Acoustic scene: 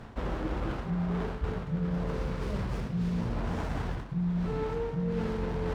cafe